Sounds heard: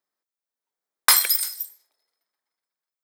shatter, glass